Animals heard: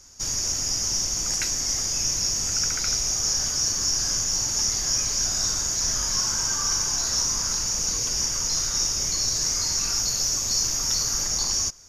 Mealy Parrot, Thrush-like Wren, White-rumped Sirystes